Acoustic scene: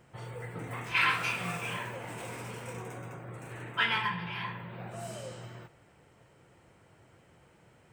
elevator